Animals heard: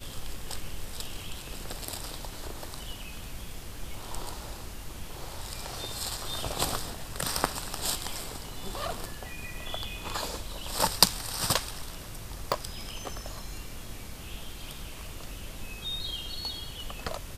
Hermit Thrush, Red-eyed Vireo